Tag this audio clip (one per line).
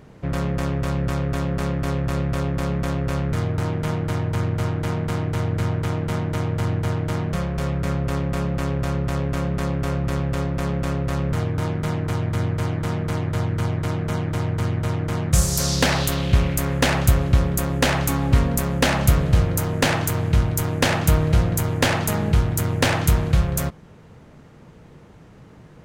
130-bpm
ambient
atmosphere
bird
dance
drum-loop
electro
electronic
groovy
improvised
loop
loopable
music
percussion-loop
pipe
rhythmic
sad
synth
woman